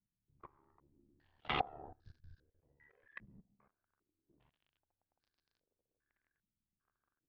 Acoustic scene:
kitchen